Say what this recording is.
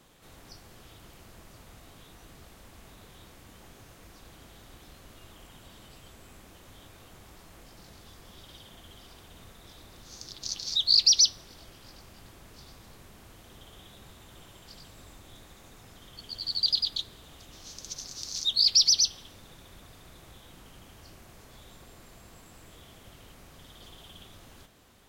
mystery bird no.2
Recorded early in the morning in July 2010 in the Harz Mountains / Germany. FEL preamp, WL-183 microphones from Shure into an LS-10 recorder from Olympus.
phoenicurus-ochruros, field-recording, redstart, harz, black-redstart, birdsong